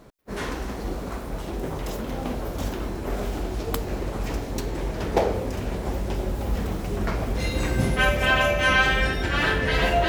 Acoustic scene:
subway station